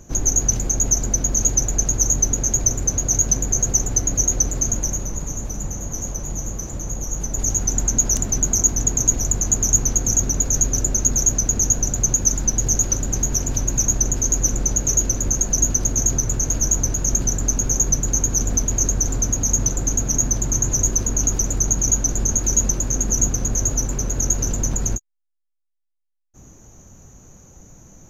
Industrial fan 3
Big industrial fan recorded by Lily Kinner.